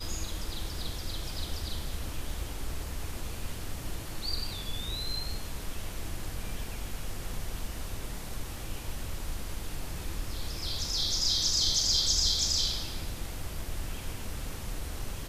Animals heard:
Black-throated Green Warbler, Eastern Wood pewee, Ovenbird, Red-eyed Vireo